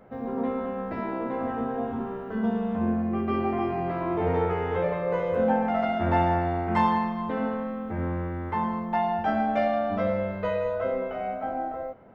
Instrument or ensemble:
solo piano